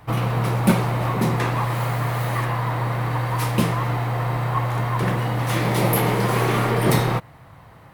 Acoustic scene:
elevator